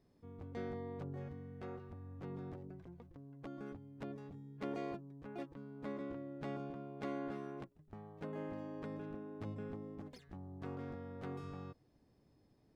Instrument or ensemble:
acoustic guitar